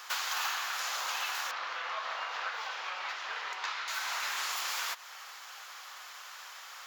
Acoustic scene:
subway station